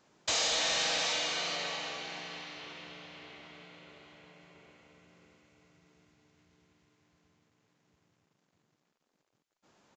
Marching Hand Cymbal Pair Volume 21
This sample is part of a multi-velocity pack recording of a pair of marching hand cymbals clashed together.
crash, cymbals, marching, orchestral, percussion, symphonic